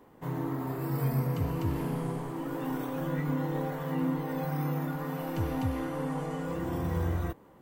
I made this in garage band for fun using the piano roll feature. I really liked how it came out and figured that someone might want to use it in a horror game / Movie / whatever.
I did my best to make it loopable but it might not sound quite right.